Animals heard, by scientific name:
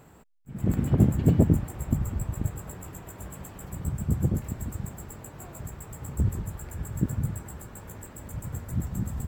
Decticus albifrons